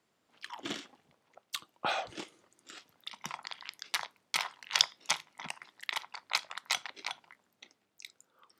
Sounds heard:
chewing and mastication